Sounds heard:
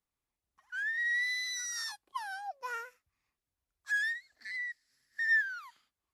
singing, human voice